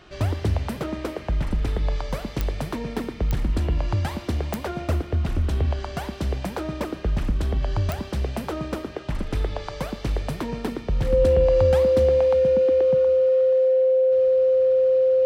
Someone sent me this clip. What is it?
Dimensions Arps by DSQT 125 bpm
This is a mid-heavy modulated layered synth arp I made in Ableton Live. Pour le connoisseur! :D Best for EDM works since the tempo is 125 bpm. Just drop a 'boom-tsss-boom-tss' beat on it and there you go! Enjoy & make something out of it!